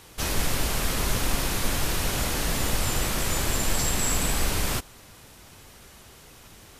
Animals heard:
Golden-crowned Kinglet